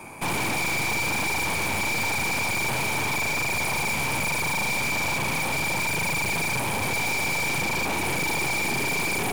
Cricket in bush 2
Recording of the Prague ambiance in the evening.
Recorded at night in august, on the Prague periphery. Crickets, cars, trams in distance, steps, sirens.
Recroded with Sony stereo mic on HI-MD
prague, evening, praha, cricket, city, night, amb